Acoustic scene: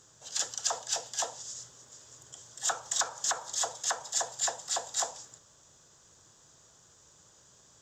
kitchen